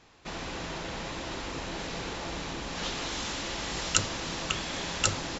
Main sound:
valve